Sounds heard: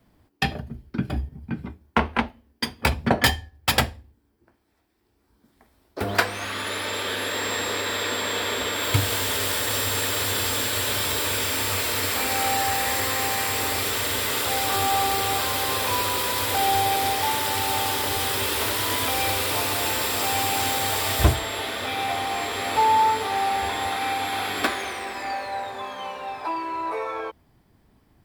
cutlery dishes, phone ringing, running water, vacuum cleaner